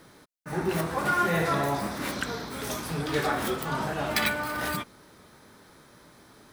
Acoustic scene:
crowded indoor